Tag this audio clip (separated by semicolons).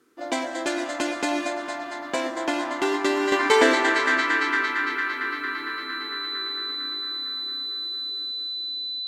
keys; synth; loop; trance; melody